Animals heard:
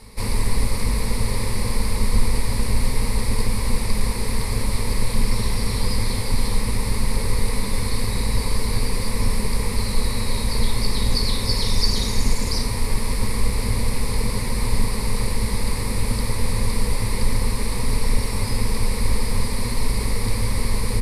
Black-throated Green Warbler, Northern Parula, Ovenbird, Winter Wren